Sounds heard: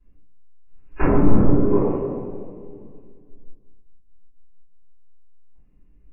boom, explosion